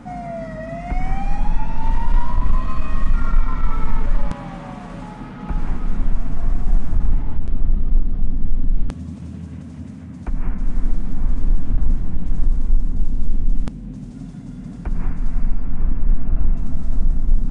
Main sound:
siren